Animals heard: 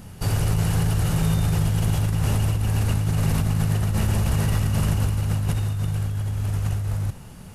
Brown-headed Cowbird, Northern Flicker